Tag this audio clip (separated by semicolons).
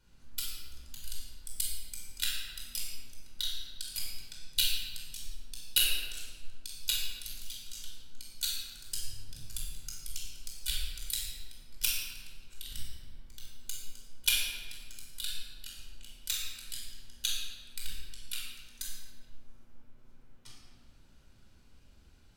clang; steel